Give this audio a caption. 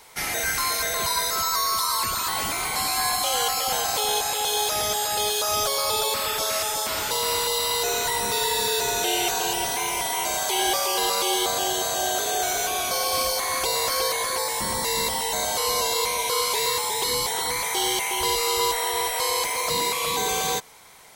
Mechanisms 2 mgreel - Do Sheep Dream Of Electric Androids
2 minute 04 second reel from my track “Do Sheep Dream Of Electric Androids?” from my album Mechanisms 2. This reel has 6 splices.
Machina, synth, modular, morphagene, mechanisms, HyperEx